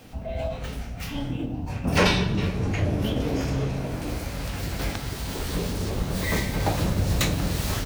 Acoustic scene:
elevator